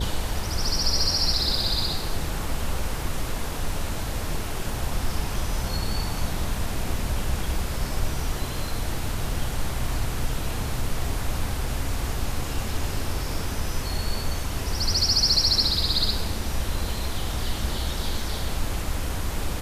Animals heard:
Black-throated Green Warbler, Ovenbird, Pine Warbler